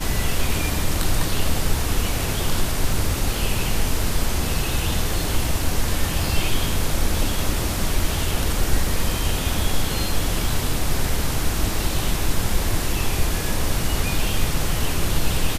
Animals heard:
American Robin, Hermit Thrush, Red-eyed Vireo